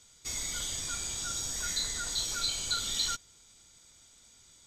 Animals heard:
Black-billed Thrush, Ferruginous Pygmy-Owl, Hauxwell's Thrush